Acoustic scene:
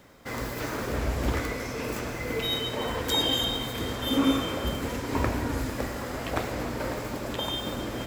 subway station